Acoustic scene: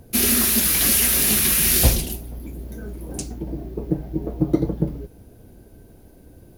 kitchen